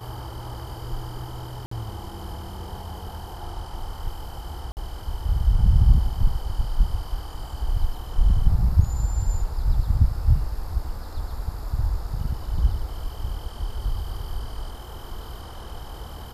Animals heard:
American Goldfinch, Cedar Waxwing